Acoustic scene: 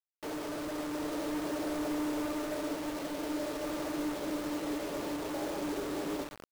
subway